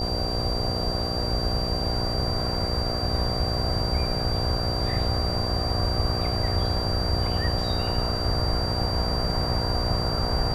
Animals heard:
Gray Catbird